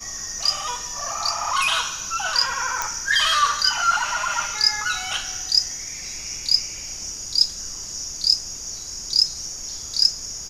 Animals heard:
Mealy Parrot, Plumbeous Antbird, Rufous-fronted Antthrush